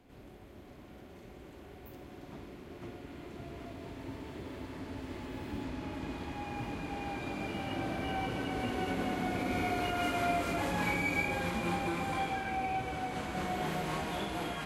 A train approaching a small station, somewhere in The Netherlands.
Train is coming from the left and slowing down and braking to come to a hold on the right.
Recorded with a ZOOM H2N.